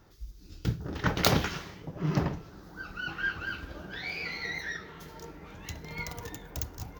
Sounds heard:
keyboard typing, window open close